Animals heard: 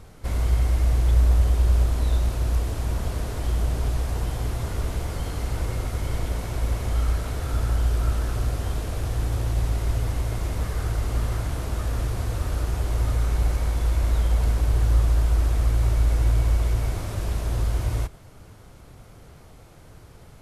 American Crow